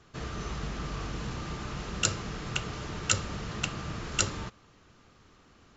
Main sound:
valve